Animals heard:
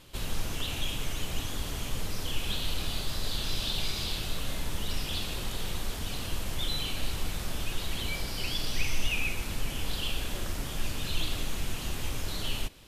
Black-and-white Warbler, Black-throated Blue Warbler, Ovenbird, Red-eyed Vireo, Rose-breasted Grosbeak